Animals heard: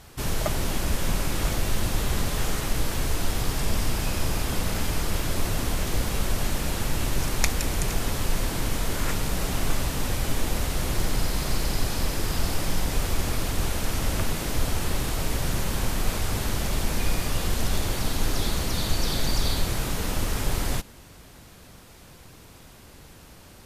Ovenbird, Pine Warbler